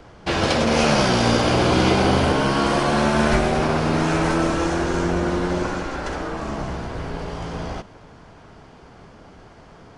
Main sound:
truck